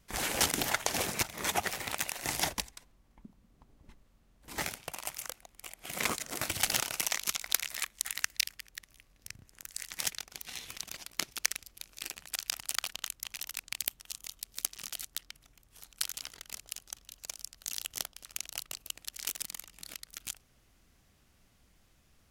crumpling silver foil
Recording of crumpling a silver foil, already crumpled a few times, therefore a little bit exhausted. Recording done using a Sony PCM-D50